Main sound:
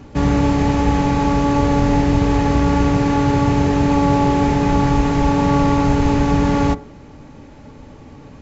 fan